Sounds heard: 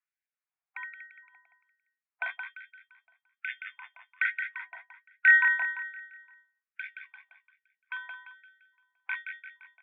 chink and clink, glass